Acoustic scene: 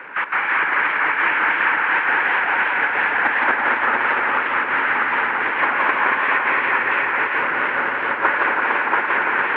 restroom